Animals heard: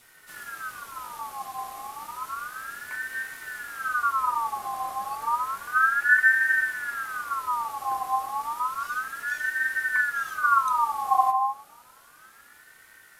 Hawaii Amakihi